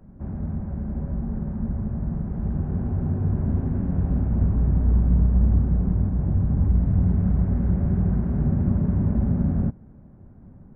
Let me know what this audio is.
Secret Temple Storm
Ambient, Atmosphere, Chill, Cinematic, Dark, Field-recording, Film, Movie, Relax, Scary, Secret, SFX, Sound, Soundscape, Storm, Temple, Travel, Wind